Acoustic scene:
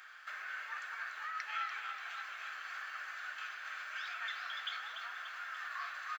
residential area